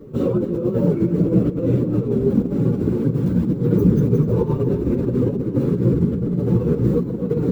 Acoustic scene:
subway